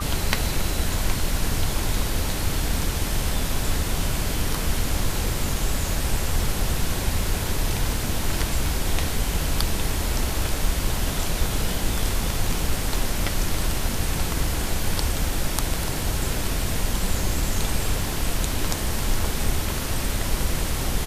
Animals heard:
Black-and-white Warbler, Winter Wren